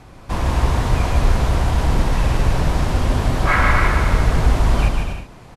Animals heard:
Great Blue Heron